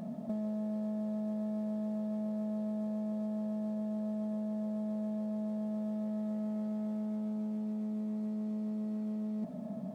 The beautiful sounds of office life.
This sound began with shorter, more lurching/lilting sounds (not in recording), which had the primal quality of ailed vocalizations. Before this recording was obtained, it leveled off into a constant droning--but not before it was christened "Chewbacca."
A lovely sound indeed to start on a Friday afternoon, with neither warning nor explanation, only to stop an hour later, equally unheralded. Then start again--until at our urgent entreaties, Management appeared to fix the problem.
Apparently it was another incident related to the HVAC system. TGIF.